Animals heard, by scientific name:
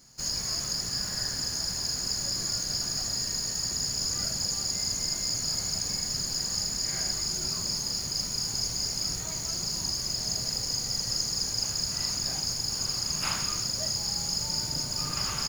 Loxoblemmus arietulus